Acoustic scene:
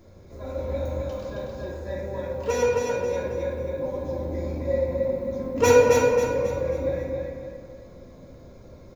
car